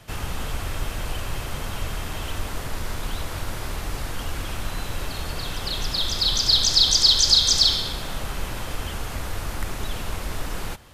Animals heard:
Black-throated Blue Warbler, Ovenbird, Red-eyed Vireo, White-breasted Nuthatch